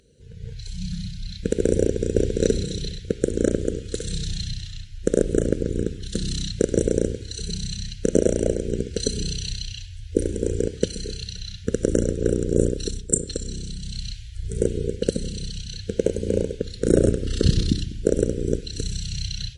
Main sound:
cat meow